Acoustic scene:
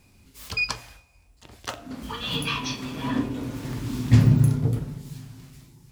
elevator